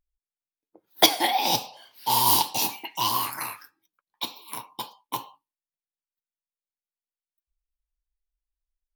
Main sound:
throat clearing